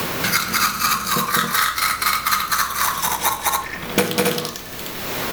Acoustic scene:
restroom